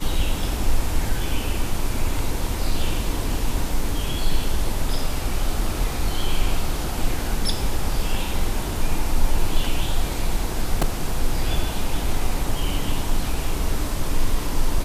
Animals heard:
Hairy Woodpecker, Red-eyed Vireo